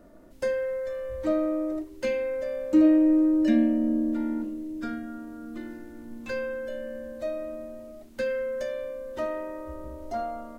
Harp Improvisation Just Take the pieces you need Raw from recording
Harp, Strings, Koto, Plucked, Ethnic, Harfe, Improvisation